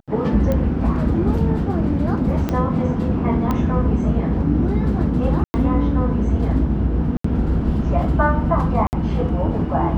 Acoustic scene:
subway